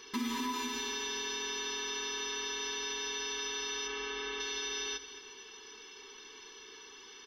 Rewind Block Swap 02
synthetic-atmospheres, ethereal